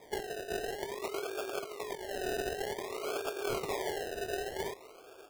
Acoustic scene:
subway